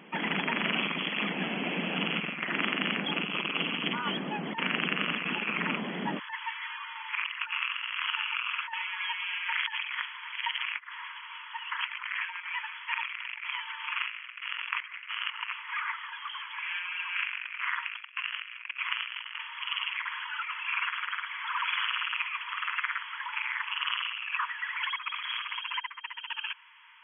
varied marsh ambiance with frog calls, Coot calling, Mallard, Sand-Martin, sheep...
nature, spring, marshes, south-spain, birds, ambiance, field-recording